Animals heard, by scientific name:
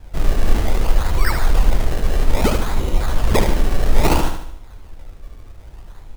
Boana raniceps, Leptodactylus fuscus, Scinax fuscovarius